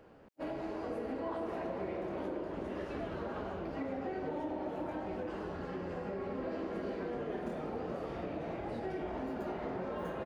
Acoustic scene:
crowded indoor